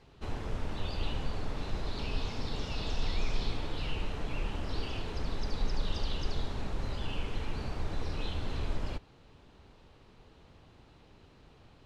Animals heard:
Eastern Wood pewee, Ovenbird, Red-eyed Vireo, Scarlet Tanager